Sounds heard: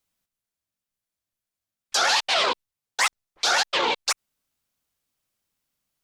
scratching (performance technique), musical instrument, music